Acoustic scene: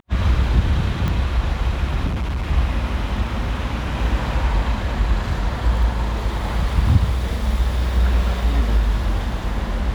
street